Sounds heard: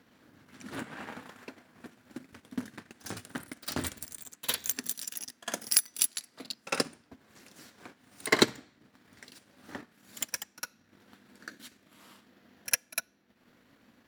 door open close, footsteps, keychain, light switch